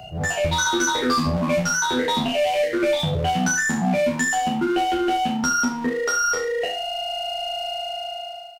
Retro Melodic Tune 25 Sound
Robotic retro tune.
Thank you for the effort.